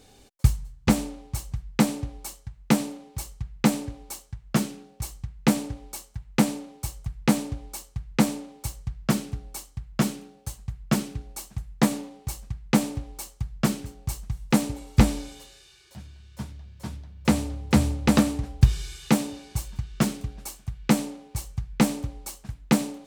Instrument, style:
drum kit, pop